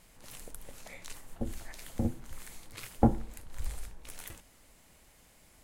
plastic bag scratching
sound, field-recording, city-rings